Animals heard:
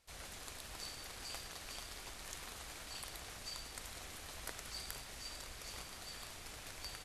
American Robin